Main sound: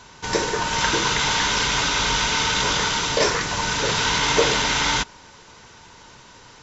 pump